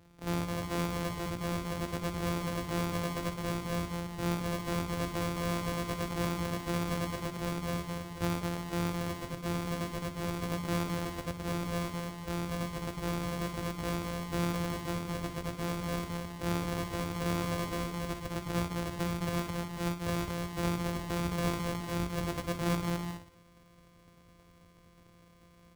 Vocal improvisation 1
Improvisation with my voice and mouth with pedal guitar Digitech RP100 FXs
beatbox, human